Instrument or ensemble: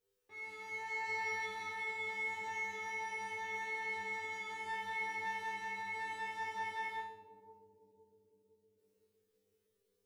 cello